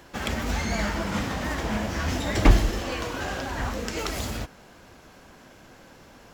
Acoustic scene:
crowded indoor